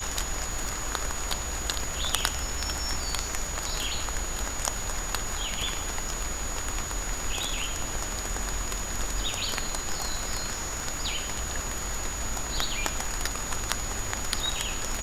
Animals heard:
Black-throated Blue Warbler, Black-throated Green Warbler, Red-eyed Vireo